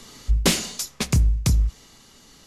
heavy downtempo Drum loop created by me, Number at end indicates tempo